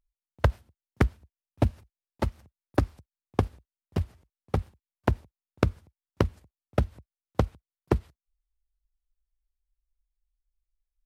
Beating Pillow Backed by Wooden Panel with Closed Fist
Recording of me beating a pillow backed by a wooden panel with a closed fist, as though someone is beating their chest.
Mid frequency fabric rustle, low-mid frequency and bass thuds.
Recorded with an Aston Origin condenser microphone.
Corrective Eq performed.
thudding, beating, panelling, panel